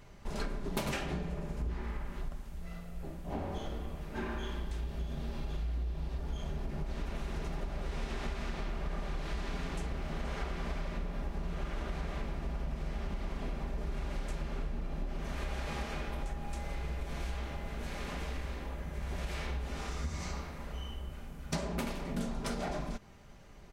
Elevator going down 2
A large (12 person) elevator located in an apartment building that was built as a hotel for the 1972 Olympic Games in Munich, Germany. There are four of these in the building, and they all rattle like nobody's business.
In this recording, in the beginning the doors close. Then the elevator travels down about ten floors with concerning rattling noises. The elevator is going to the ground floor so the ground floor chime can be heard as it stops. The recording ends abruptly because there were people in the lobby.
close, door, elevator, elevator-door, elevator-ride, lift, metal, open, Rattle, sliding-door